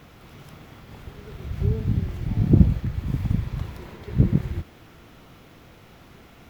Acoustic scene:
residential area